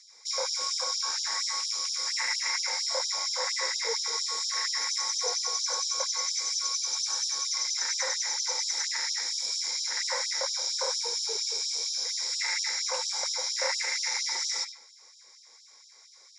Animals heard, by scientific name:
Boana albopunctata, Boana lundii